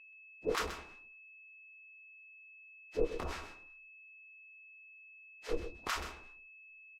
Whip Sound
attack, bruise, cowboy, foley, masochism, masochistic, model, pain, pain-giving, pleasure, punish, punishment, rome, sadism, sadistic, skin, slave, sm, smack, torture, west, whip, wild